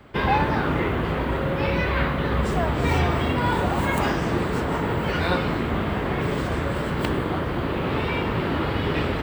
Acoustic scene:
residential area